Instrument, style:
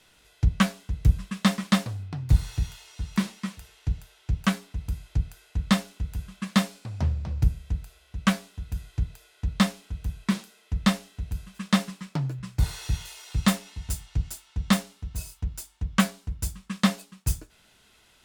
drum kit, rock